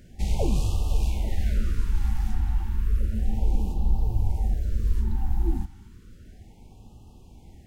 Portal Idle
Black-Hole, Portal, Time-Warp